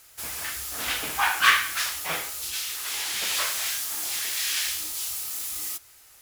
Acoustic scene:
restroom